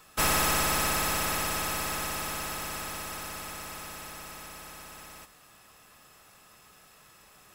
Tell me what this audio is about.
Alien teleport in operation
Technology, Teleport, Science-Fiction, Sci-Fi, Alien